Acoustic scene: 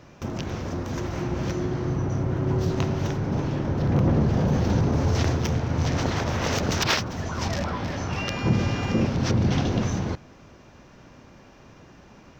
bus